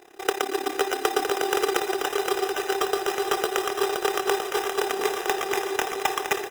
mySound JPPT5 Beatriz
Sounds from objects that are beloved to the participant pupils at Colégio João Paulo II school, Braga, Portugal.
Beatriz, Joao-Paulo-II, percussion